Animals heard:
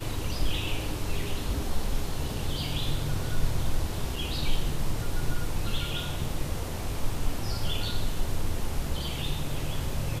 Ovenbird, Red-eyed Vireo